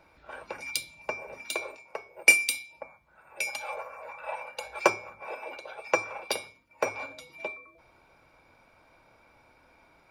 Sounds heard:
cutlery dishes, phone ringing